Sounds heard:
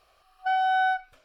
wind instrument and woodwind instrument, musical instrument, music